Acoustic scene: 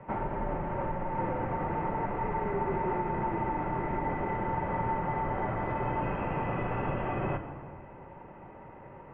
subway station